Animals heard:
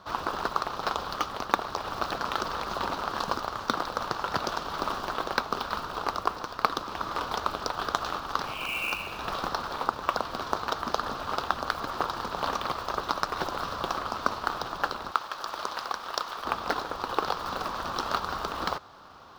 Omao